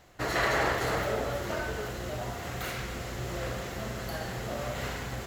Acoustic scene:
restaurant